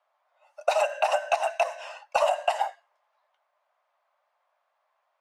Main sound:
cough